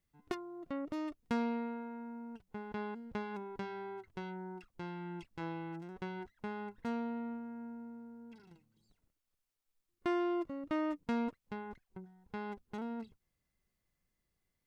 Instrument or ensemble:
acoustic guitar